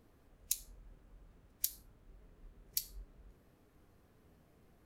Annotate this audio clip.
stiletto - slow
Slow Up stiletto
compact, knife, pocket, stiletto